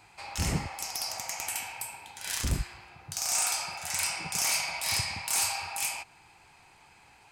OM-FR-penonfence
Ecole Olivier Métra, Paris. Field recordings made within the school grounds
France, Paris, recordings, school